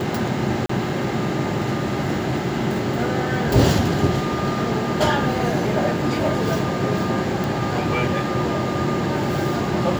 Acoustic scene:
subway